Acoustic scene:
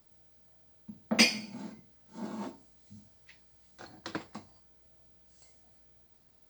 kitchen